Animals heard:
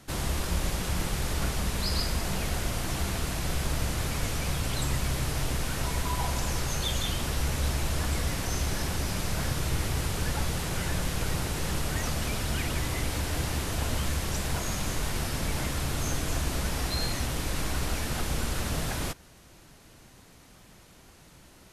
Yellow-crowned Euphonia, Yellow-throated Euphonia, unidentified bird